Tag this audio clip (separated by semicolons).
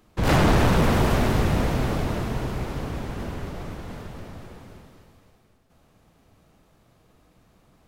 bomb; explosion; explode